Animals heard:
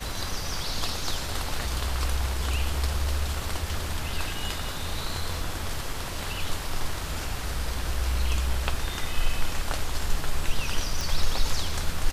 Black-throated Blue Warbler, Chestnut-sided Warbler, Eastern Wood pewee, Red-eyed Vireo, Wood Thrush